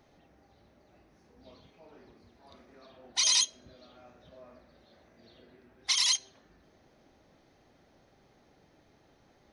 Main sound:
bird chirp